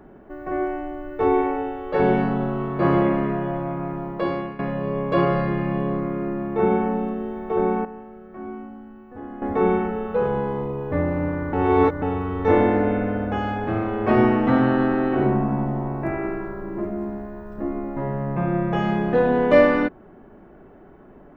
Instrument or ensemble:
solo piano